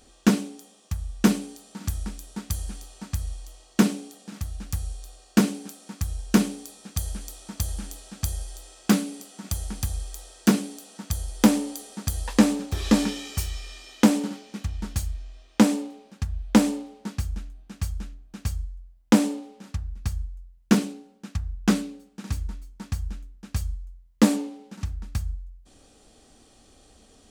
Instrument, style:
drum kit, hiphop